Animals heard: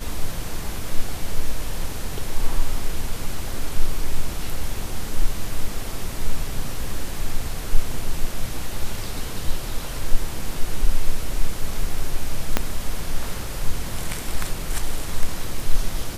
Ovenbird